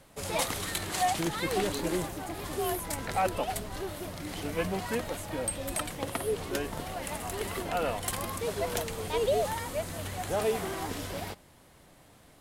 Ski resort-main kids gathering area 2
A field recording of the main gathering area of a french Alps ski resort. Peolpe chatting, people walking on snow, french language, kids, winter sports atmosphere. Recorded with a zoom H2 in X/Y stereo mode.
crowd, ski, field-recording, snow, zoom-h2, mountain, Alps, french-language, winter-sports, French-Alps, Ski-resort, kids, winter